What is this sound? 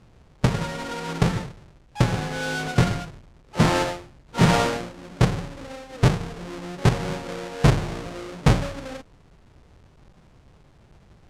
The full procession for Her Late Majesty, Queen Elizabeth II, as they march down the Long Walk towards Windsor Castle on 19th September 2022. Raw and unedited, including sounds of marching soldiers, trotting horses, a marching band, applause from the crowd, and distant cannon fire every minute. The vehicle carrying The Queen's coffin drives past at around 5:40, roughly 3 meters from the microphone.
An example of how you might credit is by putting this in the description/credits:
The sound was recorded using a "Zoom H6 (MS) recorder" on 19th September 2022.